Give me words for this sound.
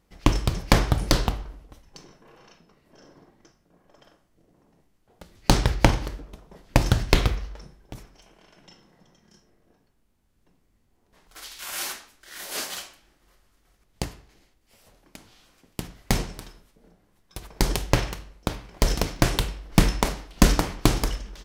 Punching Bag Sound Effects
Punching a punching bag.
Recorded with Zoom H2. Edited with Audacity.
boxing, punch, punching-bag, knuckles, hitting, knuckle, zoom, punch-bag, punching, h2, meet-a-fist, fist, zoom-h2, bag, strike, striking, hit